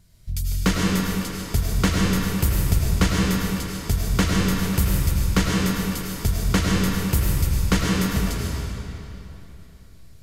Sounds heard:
drum, drum kit, percussion, musical instrument, music